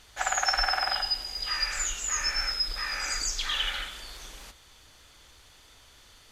muchty birds2
The Sound of birdsong recorded in woodland near Auchtermuchty, Fife, Scotland.
The sound of a woodpecker can be heard along with crows, wood pigeons and various other birds
Recorded on a Sharp MD-SR40H mini disc with a Audio Technica ART25 stereo microphone